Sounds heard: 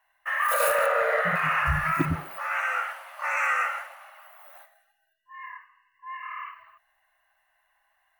crow, bird, wild animals, animal